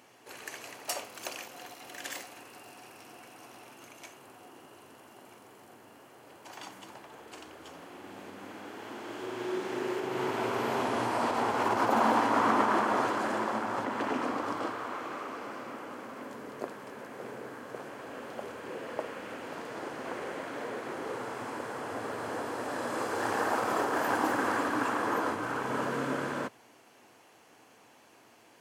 Nightly Dutch Traffic with Tire Squeaking
A night on the streets in Dutch town Hilversum. Recorded in stereo with Rode NT4 + Zoom H4.
nightly, traffic, city, car, moped, town, night, motorcycle, vehicles